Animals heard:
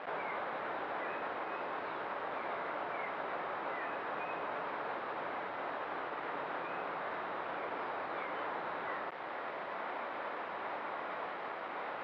Yellow-backed Oriole